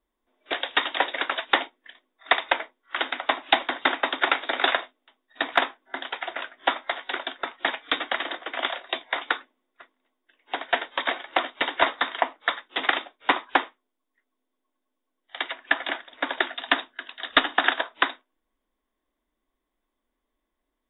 keyboard sound
this sound is typing on the keyboard